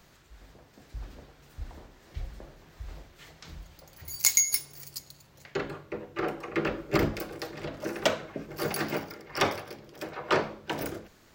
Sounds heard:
door open close, footsteps, keychain